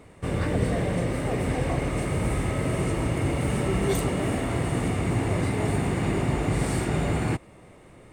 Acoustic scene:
subway